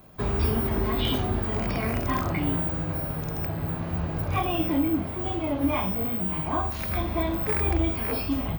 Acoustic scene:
bus